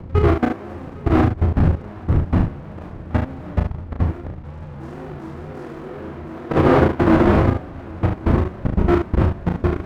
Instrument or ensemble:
solo piano